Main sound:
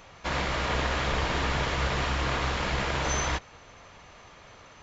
fan